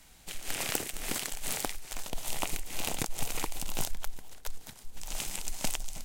Tea Bag. Recorded with Behringer C4 and Focusrite Scarlett 2i2.
tea, wrap, sound, crackle